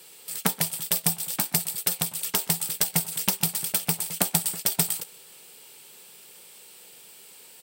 Playing a samba rhythm on different brazilian hand drums, so-called “pandeiros”, in my living room. Marantz PMD 571, Vivanco EM35.
brazil, drum, groove, pandeiro, pattern, percussion, rhythm, samba